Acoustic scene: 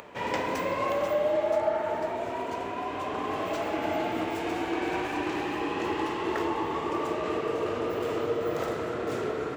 subway station